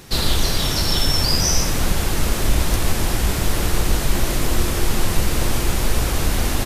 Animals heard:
Black-throated Green Warbler, Ovenbird